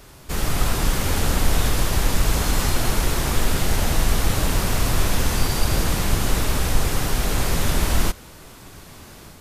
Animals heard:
Black-throated Green Warbler